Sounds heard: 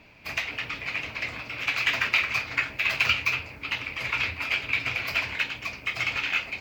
keyboard typing